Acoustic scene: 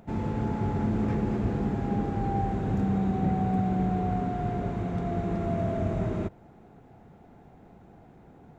subway